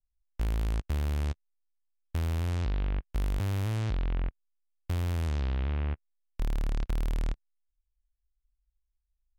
Queens Bass Loop 120bpm
analog, bass, electro, electronic, fat, loop, moog, noise, phat, synth, synthesis, tone